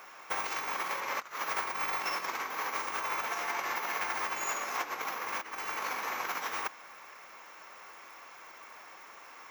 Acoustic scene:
cafe